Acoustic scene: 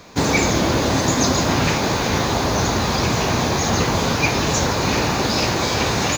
park